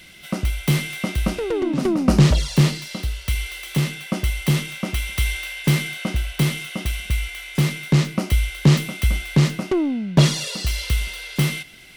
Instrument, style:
drum kit, middleeastern